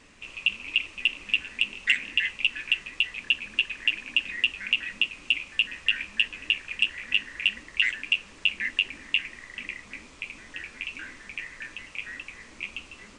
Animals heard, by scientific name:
Boana bischoffi, Leptodactylus latrans, Sphaenorhynchus surdus